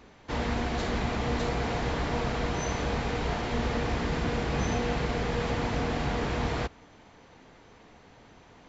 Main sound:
fan